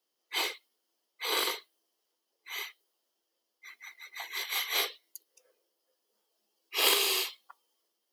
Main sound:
sniff